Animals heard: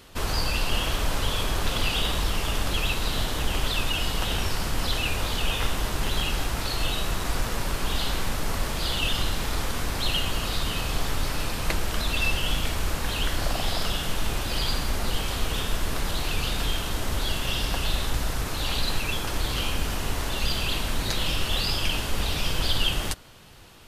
Red-eyed Vireo